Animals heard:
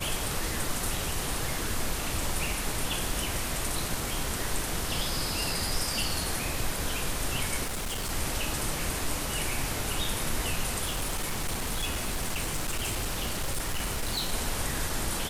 Black-headed Grosbeak, Orange-crowned Warbler